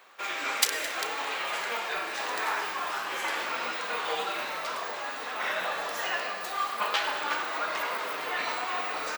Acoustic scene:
crowded indoor